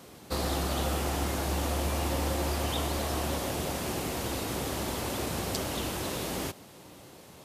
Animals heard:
Black-throated Blue Warbler, Red-eyed Vireo